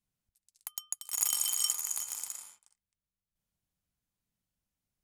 marbles - 15cm ceramic bowl - drop - handful of ~13mm marbles 01
Dropping a handful of approximately 13mm diameter glass marbles into a 15cm diameter ceramic bowl.
glass-marble, bowl, ceramic-bowl, glass, marble, dish, marbles, drop, ceramic, dropped, dropping